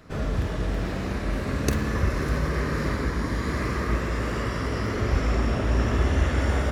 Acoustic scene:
street